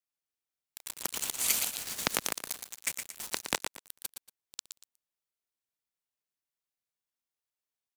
Crusing Tin Foil
Recorded close to the mic. Small piece of tin being crumpled.
aluminum, close, crushing, foil, high, metal, metallic, pitch, tin